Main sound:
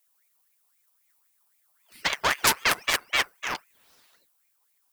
laughter